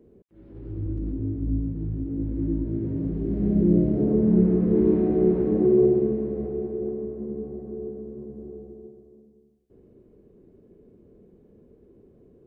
Ghost Voice 2
Another ghost voice created from a standup bass sample session.
horror, eerie, halloween, haunted, ghost, voice